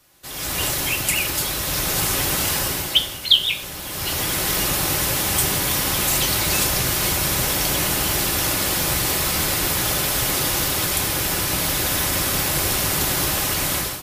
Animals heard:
Common Bulbul